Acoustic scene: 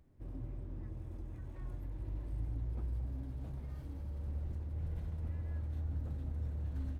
bus